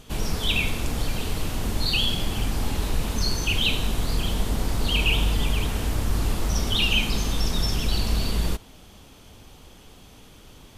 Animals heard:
Indigo Bunting, Red-eyed Vireo